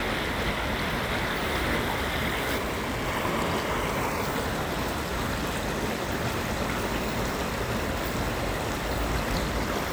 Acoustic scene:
park